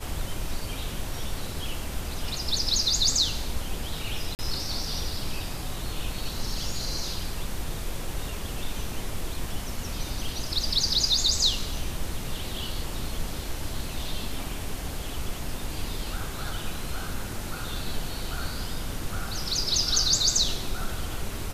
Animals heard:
American Crow, Black-throated Blue Warbler, Chestnut-sided Warbler, Eastern Wood pewee, Red-eyed Vireo, Yellow-rumped Warbler